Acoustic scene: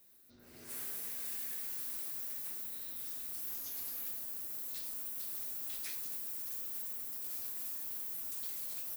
restroom